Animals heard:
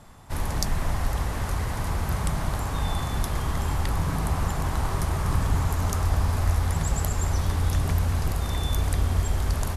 Black-capped Chickadee